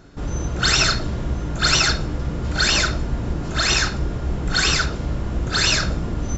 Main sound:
slide rail